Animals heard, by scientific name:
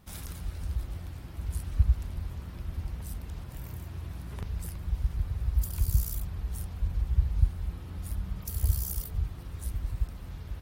Chorthippus albomarginatus